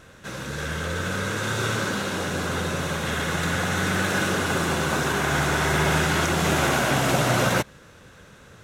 Land Rover on muddy road and water